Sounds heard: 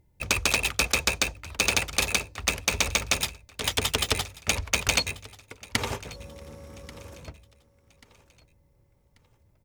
typewriter, typing, domestic sounds and home sounds